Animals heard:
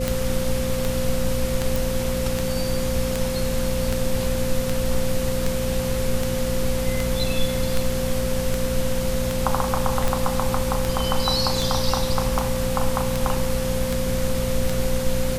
Chestnut-sided Warbler, Hermit Thrush, Yellow-bellied Sapsucker